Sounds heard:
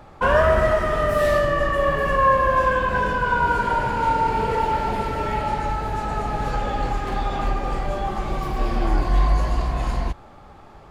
motor vehicle (road), siren, vehicle, alarm